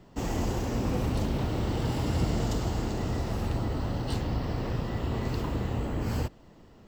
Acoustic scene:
street